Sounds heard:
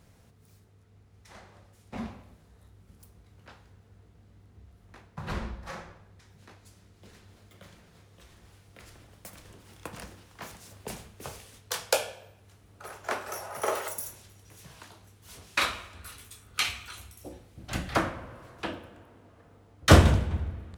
door open close, footsteps, keychain, light switch, window open close